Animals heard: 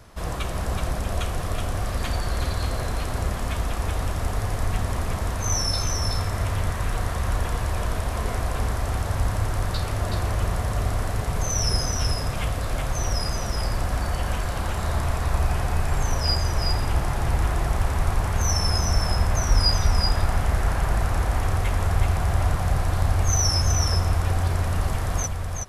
Red-winged Blackbird